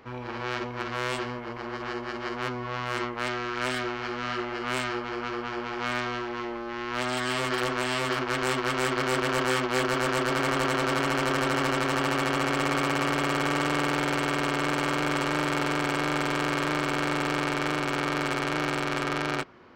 interference is a interesting phenomenon. I blow a bass tone and add my own voice, First I adjust my voice to same wavelength as the instrument, then I change my voice linearily, and you can follow how you get a 3rd tone, which is either a+b or a-b.
frequency, interference, sound